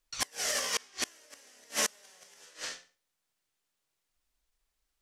pneumatic drill, with flanger